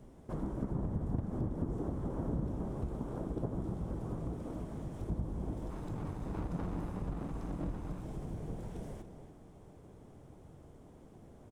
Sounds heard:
thunder, rain, water, thunderstorm